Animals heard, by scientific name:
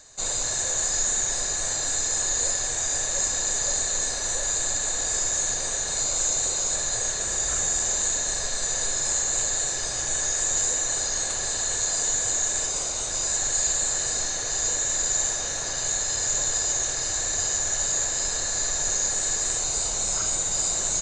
Phyllomedusa distincta